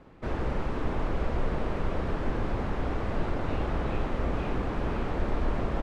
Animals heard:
Steller's Jay